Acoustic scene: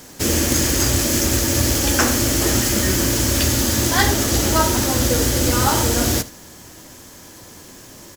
restaurant